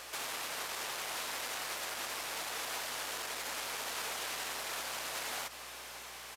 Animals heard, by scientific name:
Leptophyes calabra